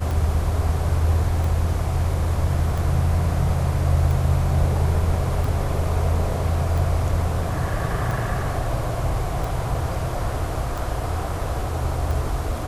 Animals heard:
unidentified bird